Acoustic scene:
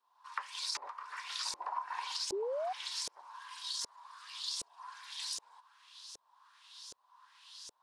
kitchen